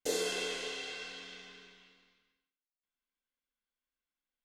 right crash
crash, percussion, drum kit
percussion, kit, percs, percussive, drums, drum, crash, metal